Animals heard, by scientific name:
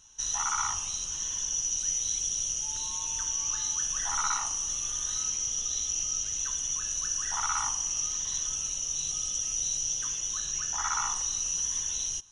Leptodactylus fuscus, Phyllomedusa sauvagii